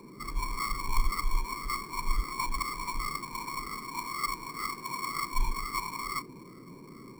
There was a giant swarm of cicadas, and I recorded them. You can hear the individual ones that are close in the background of millions of ones in the distance.